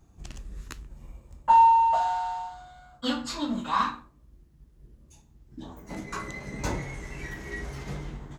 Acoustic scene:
elevator